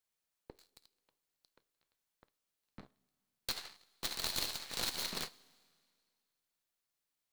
fireworks, outdoors, 2014-2015, 9 30 PM
Recorded 9:30 PM. A lot more fireworks! Some cars passing by. Recorded with my iPhone. Happy new year from Hawaii.
2015, car, cars-passing-by, new-years